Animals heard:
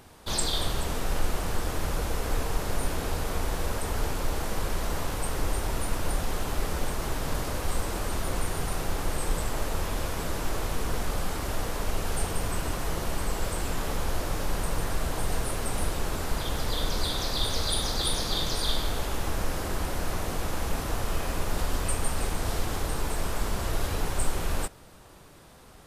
Eastern Chipmunk, Ovenbird